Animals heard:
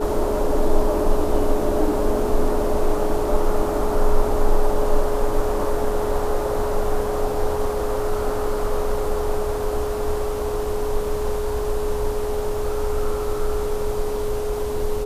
Hairy Woodpecker